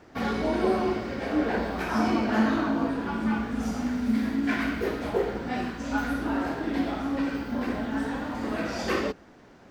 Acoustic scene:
crowded indoor